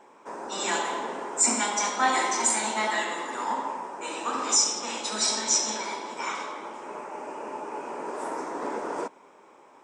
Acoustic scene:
subway station